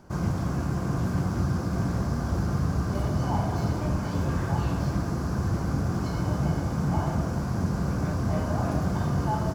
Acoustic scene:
subway